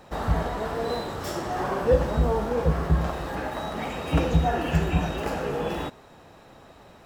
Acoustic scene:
subway station